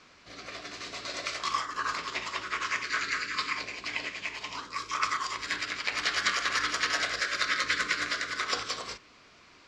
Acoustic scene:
restroom